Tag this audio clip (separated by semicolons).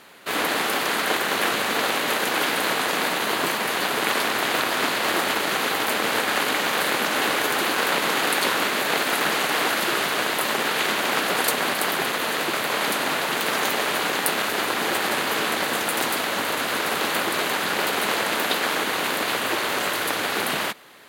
3-D; 3D; Binaural; Classic; Drop; Drops; Field-recording; H6; II; Nature; OKM; Peaceful; Rain; Raindrops; Soundman; Splash; Studio; Water; Weather; Zoom